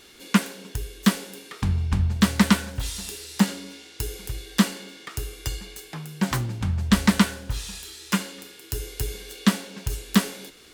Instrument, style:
drum kit, neworleans